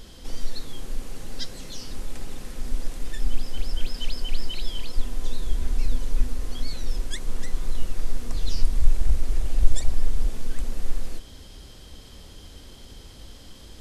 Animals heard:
Hawaii Amakihi